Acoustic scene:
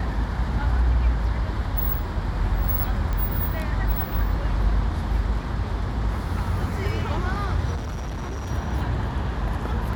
street